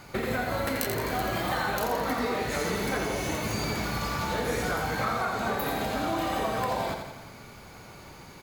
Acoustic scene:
crowded indoor